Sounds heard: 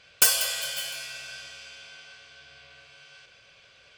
hi-hat, cymbal, percussion, musical instrument, music